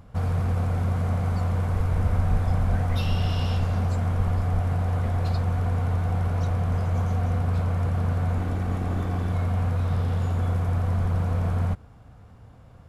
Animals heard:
Red-winged Blackbird